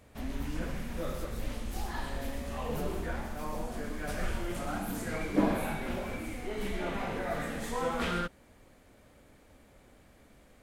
Volleyball Game
Game, Volleyball, Ball, noise, hit, being